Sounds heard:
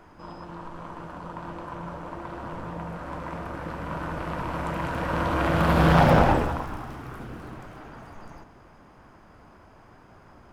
motor vehicle (road), vehicle